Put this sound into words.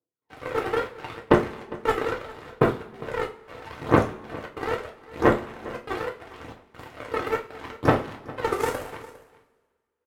interior car start and depart
field recording, interior of a car, closing the door. Starting and driving on different roads in Belgium. Acceleration and halting. While driving the wind is blowing softly.